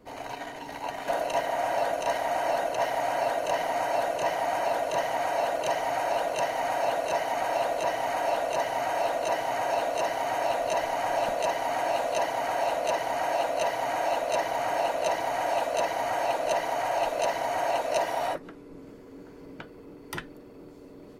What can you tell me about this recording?
This is the end of a 78rpm record on a 1920's or 1930's era gramophone. The music has just ended and the needle moves into the lead out groove, where it stays for a bit before being picked up and the machine turned off.
record, rpm, 78, gramophone, phonograph, start